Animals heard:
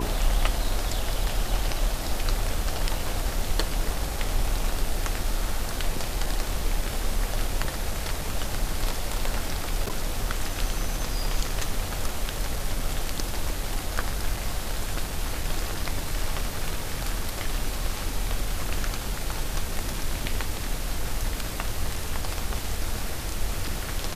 Black-throated Green Warbler, Purple Finch